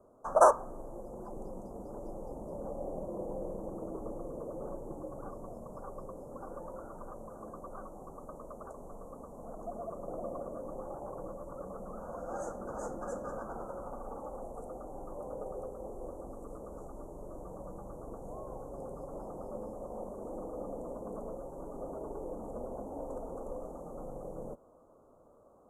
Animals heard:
Erckel's Francolin, Hawaii Amakihi, House Finch